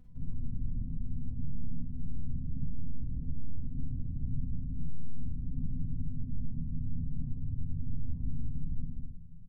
This kind of noise generates sinusoidally interpolated random values at a certain frequency. In this example the frequency is 200Hz.The algorithm for this noise was created two years ago by myself in C++, as an imitation of noise generators in SuperCollider 2.